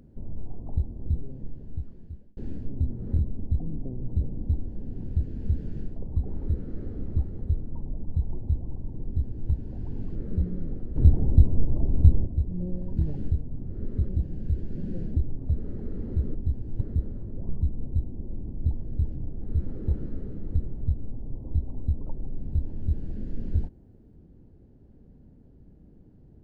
I wanted to create a better sounding womb environment, and so I created this sound in audacity by combining a recording of my breathing along with a heart beat at 60 bpm, underwater sounds to simulate the womb environment and to top it off there's the muffled sound of a female voice reading a story to her unborn child.
asmr, noise, womb, white, ambiance